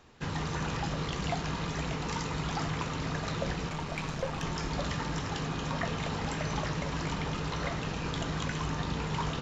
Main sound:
pump